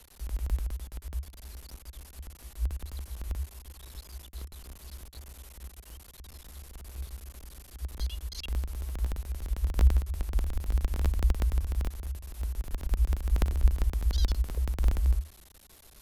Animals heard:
Eurasian Skylark, Hawaii Amakihi, House Finch